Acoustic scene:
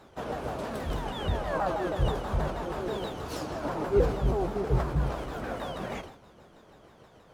subway station